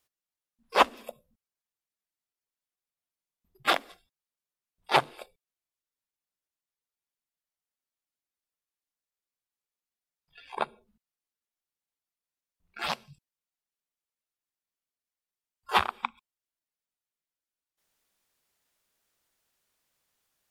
Hyacinthe jean pants zipper edited
jean pants zipper
jean, pants, zipper